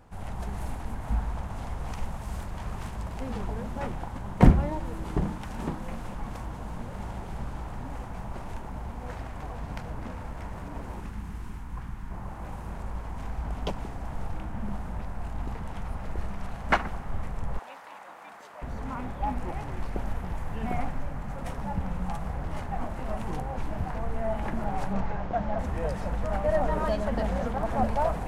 german sweets KOlbudy 12.03.2016
12.03.2016: Kolbudy village in Poland. Fieldrecording made by my student Alicja Zabrocka. The ambience of the stand with German sweets (hububb, people's voices, selling-buying).
village, Polish, fieldrecording, sweets-stand, selling, voices, people, Kaszuby, Poland, buying